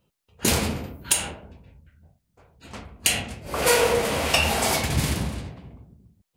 Multiple impacts and rattles obtained from my metal shed door. Recorded with Zoom H4 mic.
I used these sounds in my project that featured a large metal factory building manufacturing construction machinery (through heavy pitch shifting and bass sweetening). With some effects processing, these recordings can create great cinematic impacts and atmosphere.
Markers inserted through Audition to mark out some of the sounds I found particularly useful.
Would love to hear what you use them in.